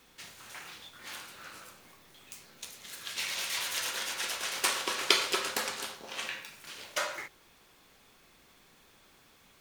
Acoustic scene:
restroom